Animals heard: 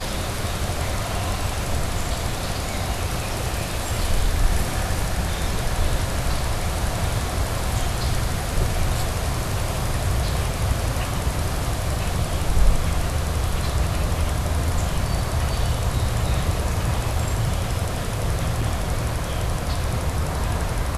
Red-winged Blackbird